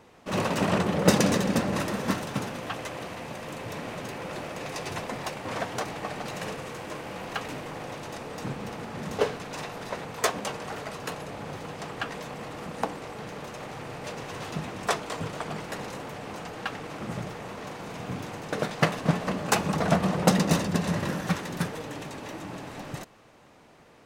This is a montage of three layers of monaural shotgun recordings made with a Sanken CS3e on a Roland R-26. The recordings were made in a distribution center of Honda parts in Ghent harbour on 15th of january 2015. The montage was done in Reaper.